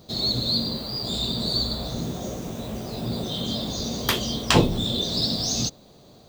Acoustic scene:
park